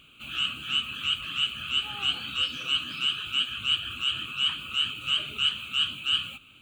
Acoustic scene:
park